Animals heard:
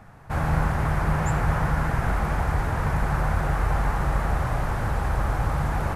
unidentified bird